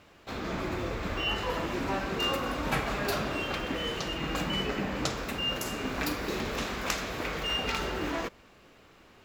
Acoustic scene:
subway station